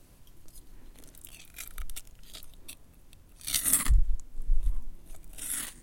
crunching on cereal.
chewing, chips, crunch, crunching, eating